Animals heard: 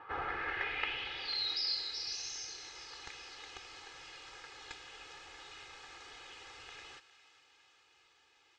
Black-throated Blue Warbler, Red-eyed Vireo